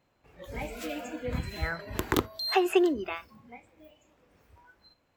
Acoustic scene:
subway station